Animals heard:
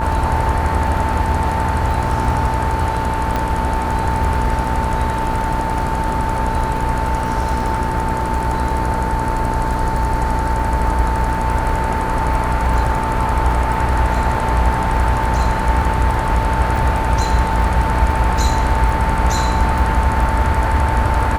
American Robin